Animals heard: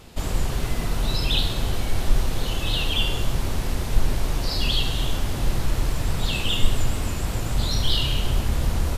Black-and-white Warbler, Black-throated Green Warbler, Red-eyed Vireo